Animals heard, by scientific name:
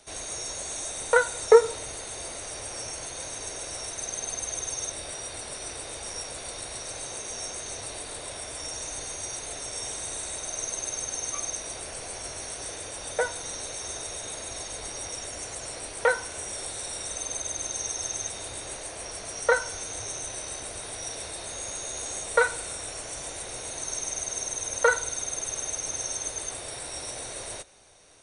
Boana albomarginata, Boana faber